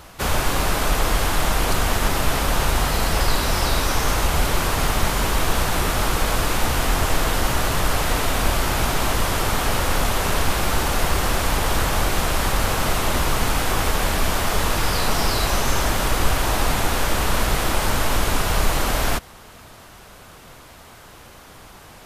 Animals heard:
Black-throated Blue Warbler